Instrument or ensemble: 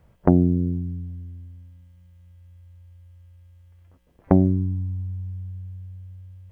electric guitar